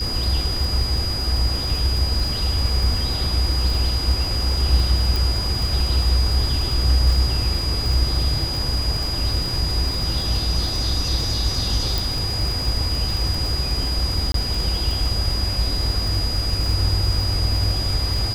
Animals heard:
Ovenbird, Red-eyed Vireo